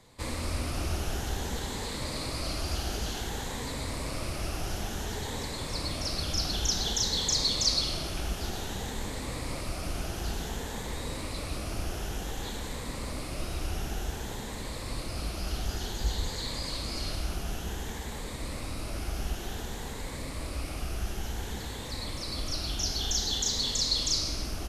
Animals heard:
Eastern Wood-Pewee, Ovenbird, unidentified bird